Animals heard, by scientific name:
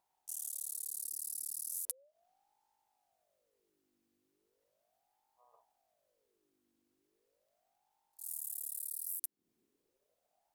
Acrometopa macropoda